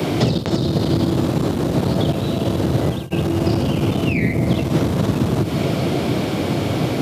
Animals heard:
Ovenbird, Red-eyed Vireo, Veery